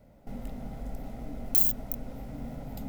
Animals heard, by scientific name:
Isophya obtusa